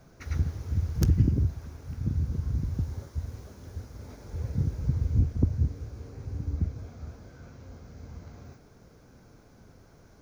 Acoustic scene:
park